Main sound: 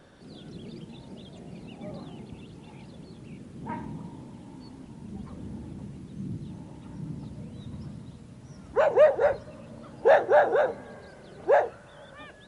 sheep or goat bleat